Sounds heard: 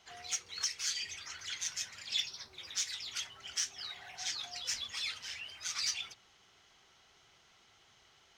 chirp and tweet, bird vocalization and bird call and bird song, bird, wild animals, animal